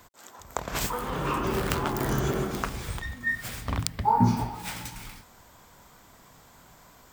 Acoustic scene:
elevator